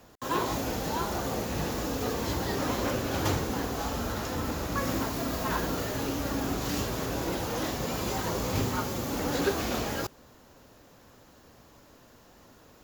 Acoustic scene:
restaurant